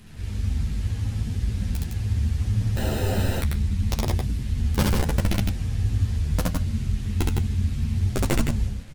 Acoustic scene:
car